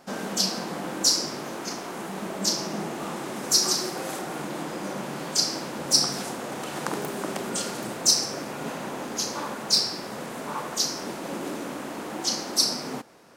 20110803 crag.martins
Chirpings from a Crag Martin. Recorded in Valvanera Monastery (near Anguiano, Spain) using PCM M10 with internal mics
field-recording, chirp